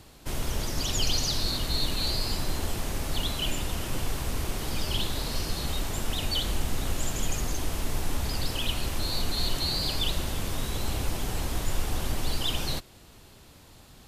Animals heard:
Black-capped Chickadee, Black-throated Blue Warbler, Chestnut-sided Warbler, Common Yellowthroat, Eastern Wood pewee, Indigo Bunting, Red-eyed Vireo